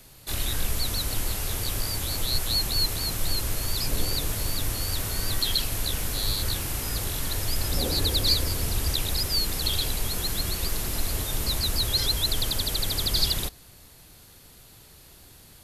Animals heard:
Eurasian Skylark, Hawaii Amakihi